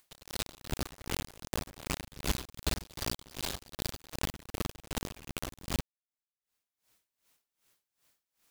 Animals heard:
Gray Catbird, Ovenbird